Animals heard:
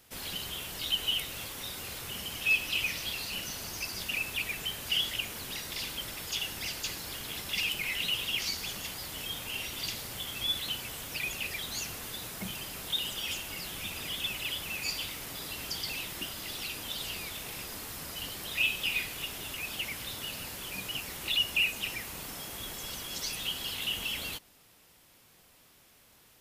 Common Bulbul, Mariqua Sunbird